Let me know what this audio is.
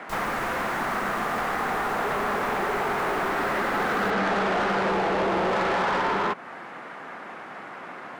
bird calls leaves swirl wind blows and traffic passes
A bird calls as the wind blows through the trees and traffic passes. You can hear the leaves clattering on the concrete.